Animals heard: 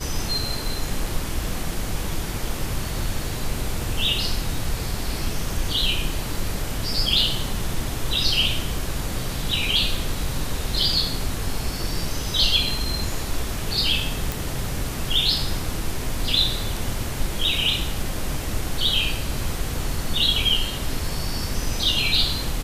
Black-throated Green Warbler, Red-eyed Vireo